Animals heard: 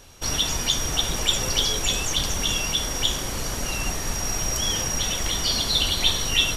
Gray Apalis, Kikuyu White-eye